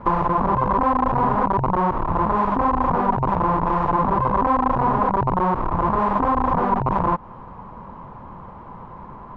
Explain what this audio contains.
circuitbent Casio CTK-550 loop5
casio, sample